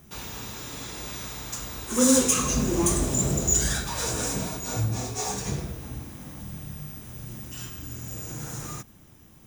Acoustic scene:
elevator